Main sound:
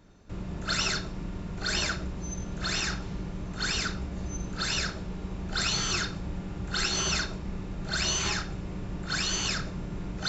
slide rail